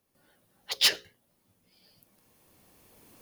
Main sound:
sneeze